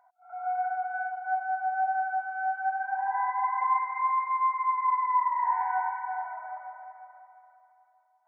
howl processed sound